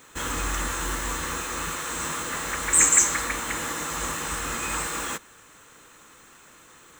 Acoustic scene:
park